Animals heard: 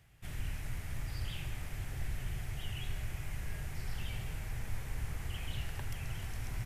Red-eyed Vireo